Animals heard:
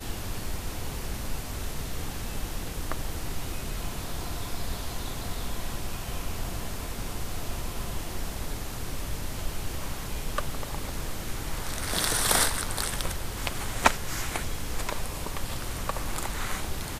Ovenbird